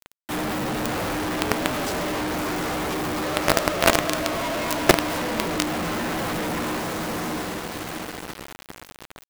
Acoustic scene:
subway station